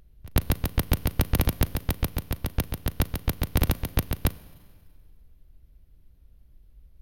plastikman-pattern-108bpm
glitch, clicks, minimal, 108, plastikman